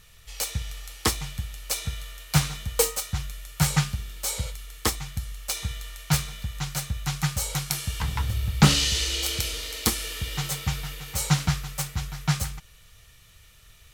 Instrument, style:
drum kit, latin